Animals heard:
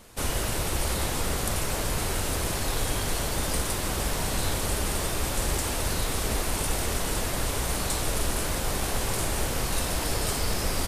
Orange-crowned Warbler